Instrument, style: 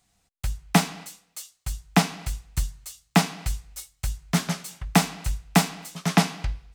drum kit, rock